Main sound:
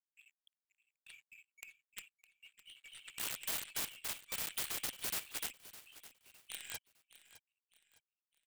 laughter